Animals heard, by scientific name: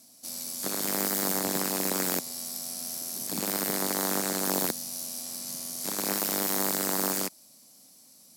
Roeseliana roeselii